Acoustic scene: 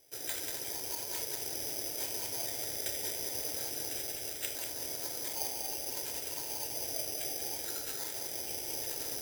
restroom